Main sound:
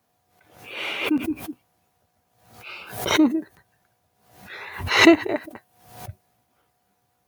laughter